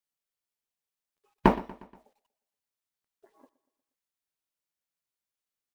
Foley- Stomach-Punch
This is a decent sound effect for when a person punches the other persons stomach. Enjoy!